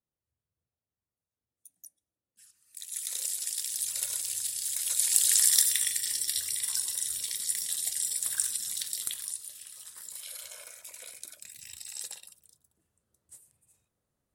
Hose water flowing. This sound could be used for manything from the sound of a garden hose to a stream.
field-recording, hose, ripple, splash, stream, water